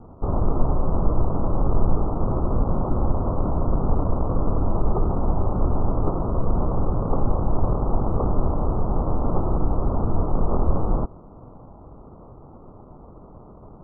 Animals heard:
Unknown